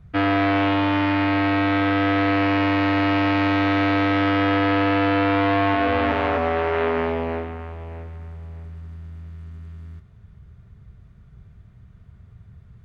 EBow guitar drone - G2
An EBow-ed guitar drone in the key of G minor
In this instance the note sustained is G2
Performed with an EBow on a Gibson SG with P90 pickups
Can be layered with the other drones in this pack for a piece of music in Gm